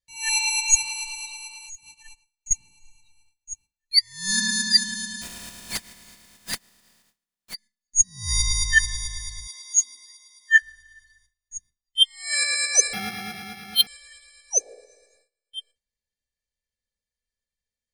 Alien Birds singing in a summer forest of Zeta 2 Reticulum 4 - Home Planet of the Greys with Earth-like atmosphere and nature. Another seamless ambient loop I made back in 2013 with Alien Artifact.
Some inspirational and detailed information on the Zeta Reticuli Home System of the Greys which I found on the net:
alien, alien-artifact, ambience, ambient, atmosphere, birds, forest, loop, sci-fi, seamless, space, synth, vst